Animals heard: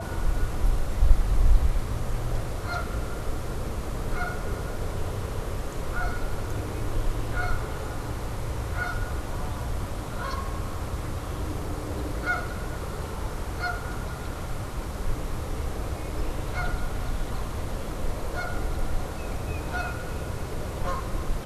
Canada Goose, Tufted Titmouse